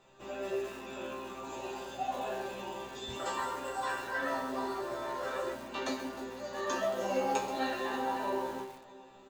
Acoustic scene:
cafe